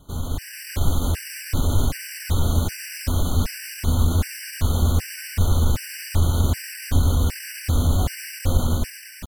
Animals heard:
Black-throated Green Warbler, Mourning Dove